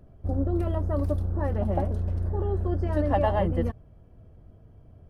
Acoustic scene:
car